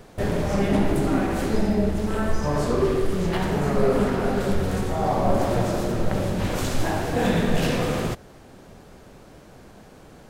art gallery
I made this recording sitting in the center of a small gallery. You can hear people chattering, the sound of the room, and a woman blowing her nose. This recording was made at Matthew Marks Gallery in New York, NY, USA on the afternoon of 25 March 2008 with a Zoom H4. Light post-production work done in Peak.
ambience, new-york-city